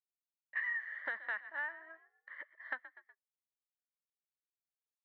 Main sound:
laughter